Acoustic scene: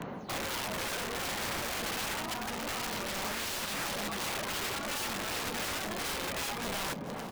crowded indoor